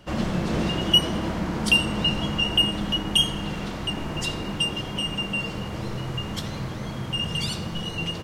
20110714 Mt Lindesay 02
A recording of passing traffic, local wildlife (mostly bell birds) and distant construction work.
Equipment: Zoom H2 using built in Mics.
Recorded at Mt Lindesay, Australia 14 July, 2011.